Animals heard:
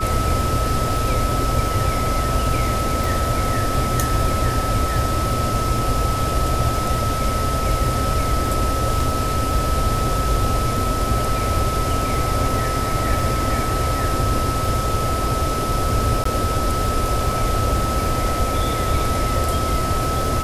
Northern Cardinal